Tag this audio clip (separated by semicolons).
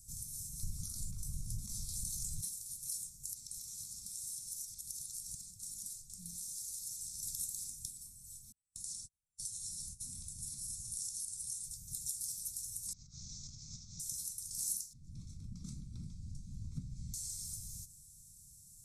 domestic-sounds; christmas; rustle; field-recording